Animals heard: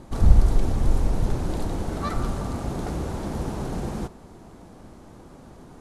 Canada Goose